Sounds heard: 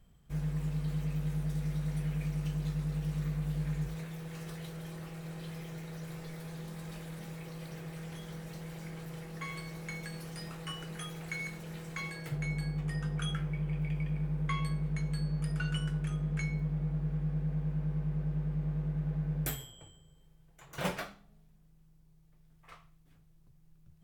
door open close, microwave, phone ringing, running water